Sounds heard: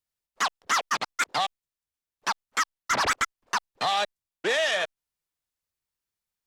scratching (performance technique), musical instrument, music